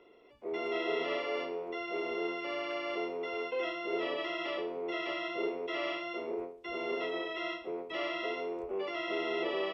Creepy walking music
I can assure you this is original because I don't know even know how to read or play music.
This is an original track that has been made for our upcoming film. I put my cheap keyboard on the organ setting and played with it until I heard something that almost sounded intentional. More importantly, if you do use it, I would love to see what you use it for it. Please drop a link :)
Cathedral, iphone, keyboard, Organ, Music